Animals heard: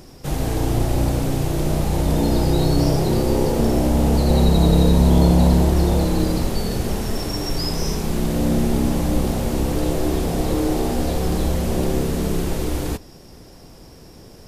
Black-throated Green Warbler, Ovenbird, Winter Wren